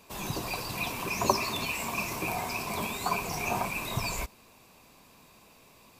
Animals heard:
Black-throated Apalis